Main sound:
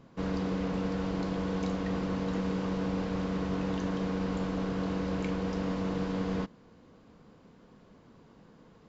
pump